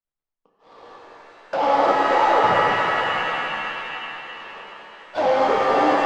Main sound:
cough